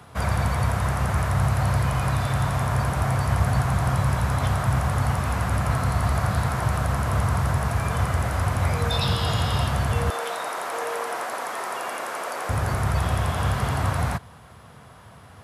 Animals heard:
Red-winged Blackbird